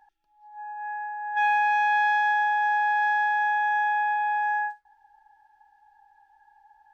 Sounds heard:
wind instrument and woodwind instrument, musical instrument, music